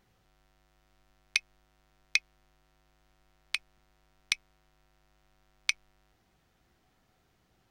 Claves (wooden blocks) played by me for a song in the studio.